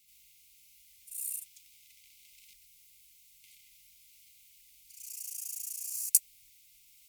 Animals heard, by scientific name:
Acrometopa macropoda